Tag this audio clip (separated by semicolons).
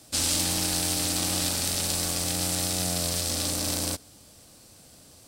liquid; toilet; impact; bathroom; fart; poop; shit; poo; sick